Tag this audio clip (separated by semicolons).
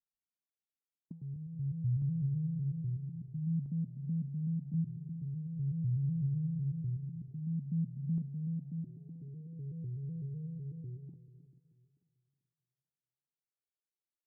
ambience; atmosphere; city; dark; electronic; music; processed; pulse; rhythmic; sci-fi; space; synth